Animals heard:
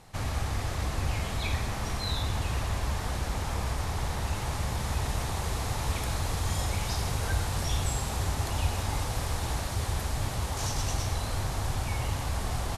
Gray Catbird